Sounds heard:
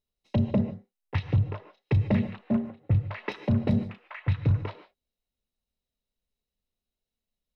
percussion, musical instrument, music